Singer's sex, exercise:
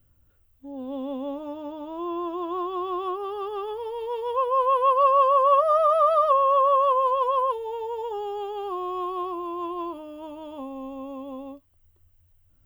female, scales